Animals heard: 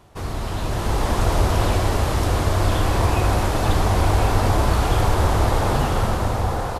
Baltimore Oriole